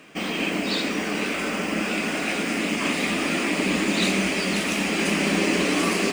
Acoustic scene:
park